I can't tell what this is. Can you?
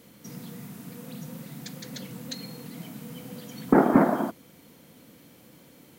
part of the '20070722.pine-woodland' pack that shows the changing nature of sound during a not-so-hot summer morning in Aznalcazar Nature Reserve, S Spain. Trailing numbers in the filename indicate the hour of recording. This sample was recorded in a particularly sweet spot and includes many close bird calls (mostly warblers, jays and Black Kite), noise of breeze on trees, distant gunshots, distant motorbikes. Insects begin to be very active and fly by the mics, but no cicadas yet.